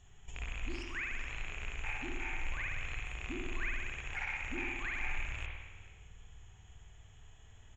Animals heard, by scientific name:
Boana raniceps, Dendropsophus minutus, Leptodactylus fuscus, Leptodactylus labyrinthicus, Scinax fuscovarius